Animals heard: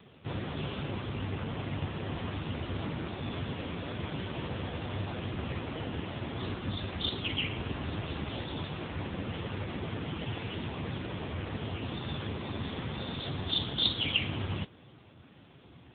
Blue Jay, Magnolia Warbler, Mourning Warbler, Red-eyed Vireo